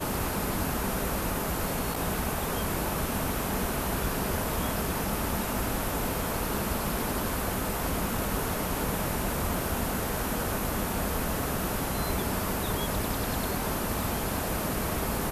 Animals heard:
White-crowned Sparrow, unidentified bird